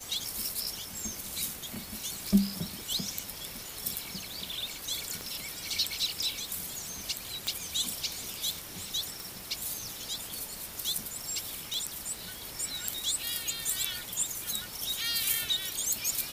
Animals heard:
Hadada Ibis, Red-billed Firefinch, Red-cheeked Cordonbleu